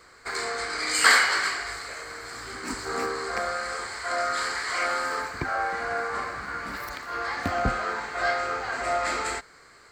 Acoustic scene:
cafe